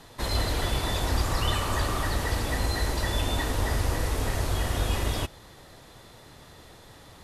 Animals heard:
American Goldfinch, Black-capped Chickadee, Gray Catbird, Pileated Woodpecker